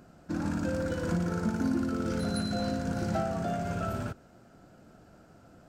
Paris Christmas Street Ambience (harpist, people, cars)
A little snippet recorded of a street musician playing the harp near Christmastime in Paris.